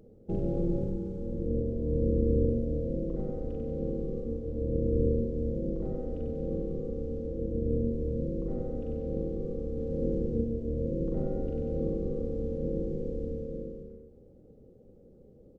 pad 007 deepspace hammered acoustics
deep pad sounds based on mallet sounds, physical modelling
dub, echo, experimental, key, mallet, pad, reaktor, sounddesign